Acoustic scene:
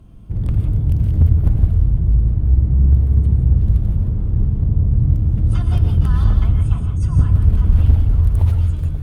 car